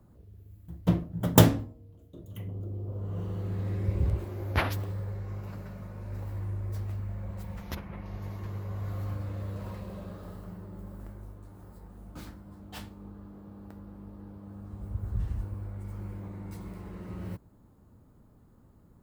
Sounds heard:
footsteps, microwave